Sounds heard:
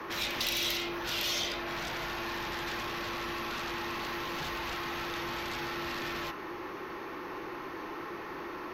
running water